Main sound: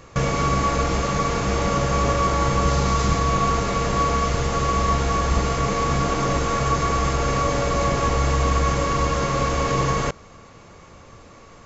fan